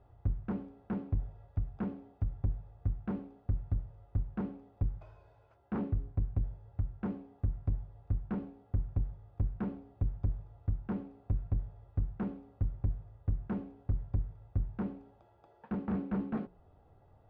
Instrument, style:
drum kit, rock